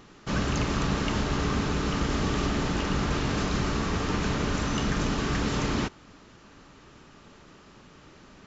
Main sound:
pump